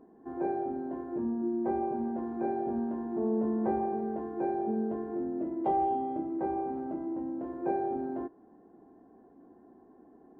Piano loops 013 octave down short loop 120 bpm
Piano, bpm, free, 120bpm, reverb, 120, loop